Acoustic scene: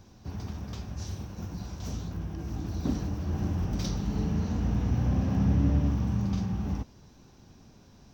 bus